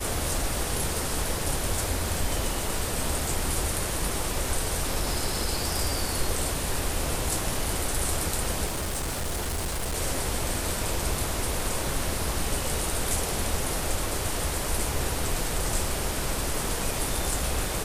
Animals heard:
Orange-crowned Warbler